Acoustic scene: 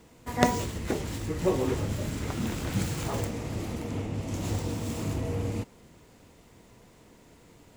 subway station